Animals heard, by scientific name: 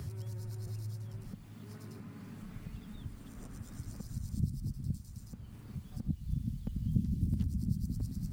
Pseudochorthippus parallelus